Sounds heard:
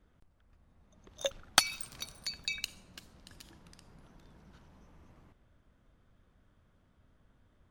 shatter, crushing, glass